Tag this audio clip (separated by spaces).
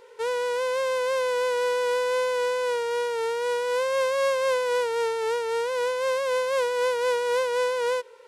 bee buzz mosquito synth